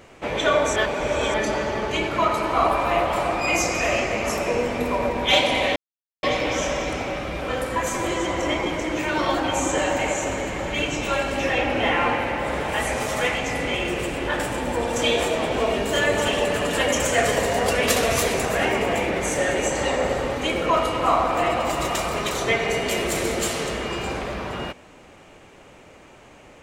Paddington train station ambience
Ambient noise from Paddington train station, London. Featuring safety announcement, mask mandate announcement and train announcement. Recorded on iPhone 8. Edited with Audacity and ProTools
crowd, station, paddington, London, ambience, announcement, train, field-recording